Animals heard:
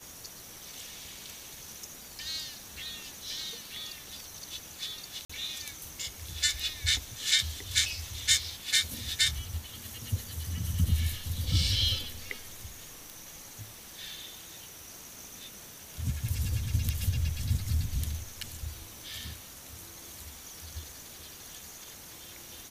Egyptian Goose